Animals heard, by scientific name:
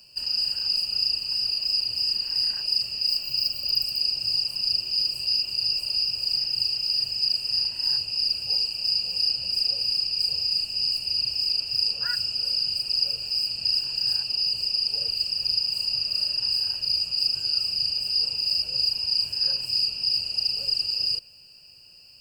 Gryllus bimaculatus